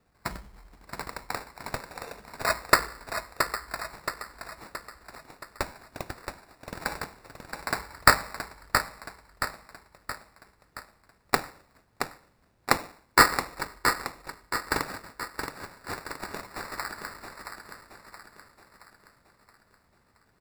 Various sounds with ice cubes.
ice-sounds, ice-cubes, ice